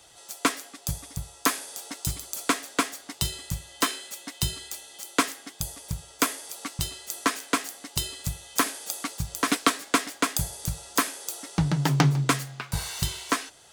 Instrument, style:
drum kit, latin